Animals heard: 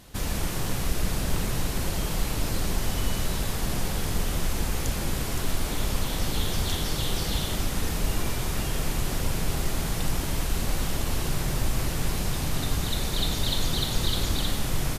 Hermit Thrush, Ovenbird